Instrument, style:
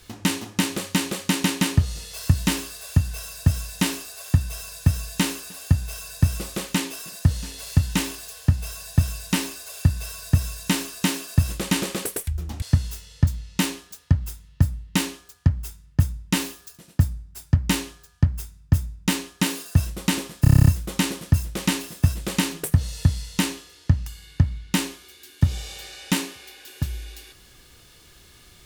drum kit, rock